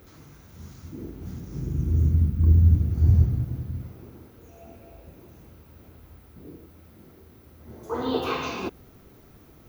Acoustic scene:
elevator